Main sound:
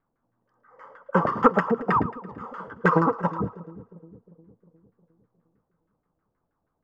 cough